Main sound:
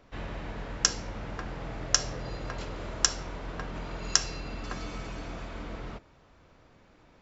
valve